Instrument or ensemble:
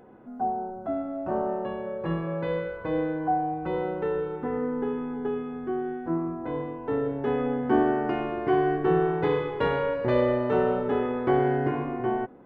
solo piano